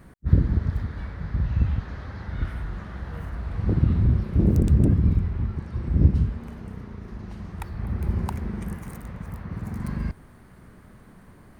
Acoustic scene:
residential area